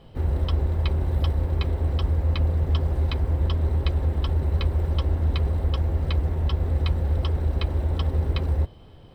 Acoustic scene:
car